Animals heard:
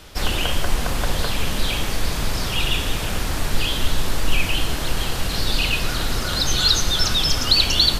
American Crow, Indigo Bunting, Red-eyed Vireo, Yellow-bellied Sapsucker